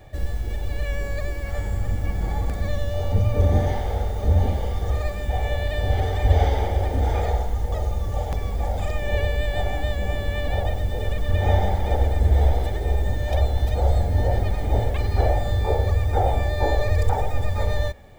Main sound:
mosquito